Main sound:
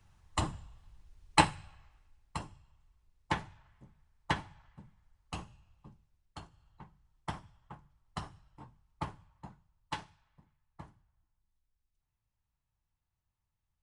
hammer